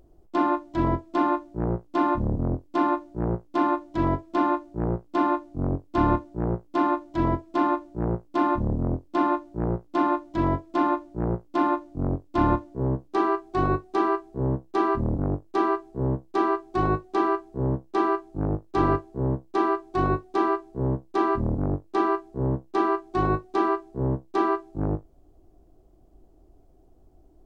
Short music for a funny or stupid scene. This sound is Loopable! Great for fail video or dumb stuff.